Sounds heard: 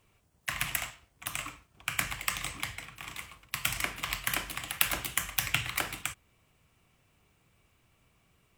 keyboard typing